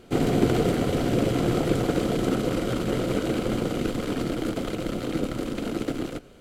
Electric Kettle
This is a recording of my kettle as It Boils water. The sounds included are the clicks of the kettle as I turn it on and it turns off as the water is boiled. Initially during the boil mainly the kettle can be heard, as the boil progresses the water boiling becomes audible.
Recorded using the XYH-6 Microphone on my ZOOM H6 aimed at the base of my kettle.
Clip Gain was used during post.